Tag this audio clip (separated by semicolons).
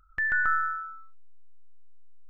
collect; object; pick-up; life; game; energy; item